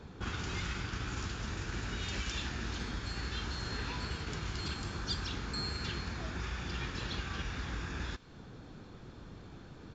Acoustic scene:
residential area